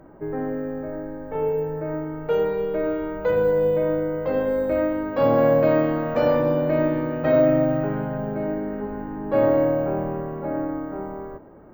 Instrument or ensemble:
solo piano